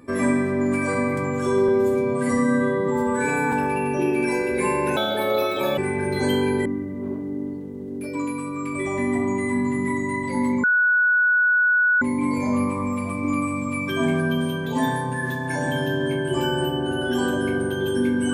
Musical Clock is building 1850 in Black Forest in Germany.
Original Recording more than 50 years ago, Composer is more than 70 years dead - Music is free from GEMA-Fees;
Recording: Tascam HD-P2 and BEYERDYNAMIC MCE82